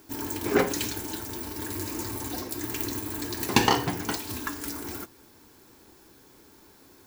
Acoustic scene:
kitchen